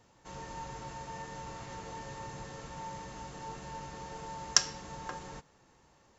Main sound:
valve